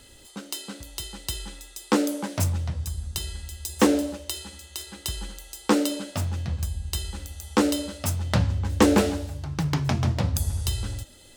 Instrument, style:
drum kit, afrocuban